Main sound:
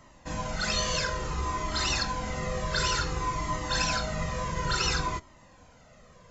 slide rail